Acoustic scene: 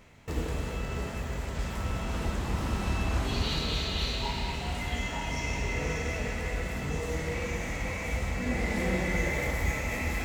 subway station